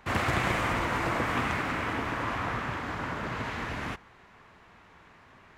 highway night 2
recording of Los Angeles city street at night, some crickets in BG, cars in either direction, dry road, XY on H6N
highway, cars, night, traffic